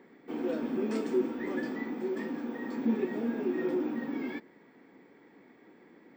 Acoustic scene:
park